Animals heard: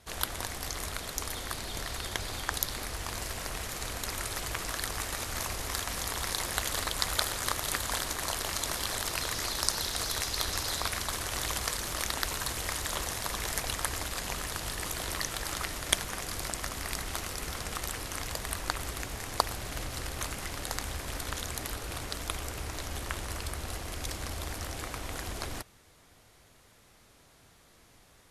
Ovenbird